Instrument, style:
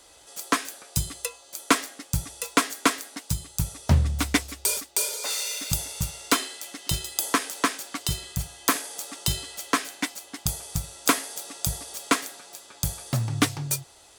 drum kit, latin